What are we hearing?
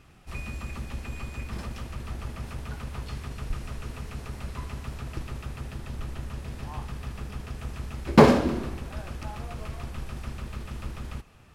Construction workers outside the TBM [ Tunnel boring machine ] carring stones to a dumper truck.
No windshield used because I was protected by a ledge.